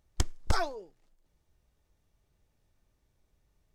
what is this
Two punches with reaction sounds recorded in studio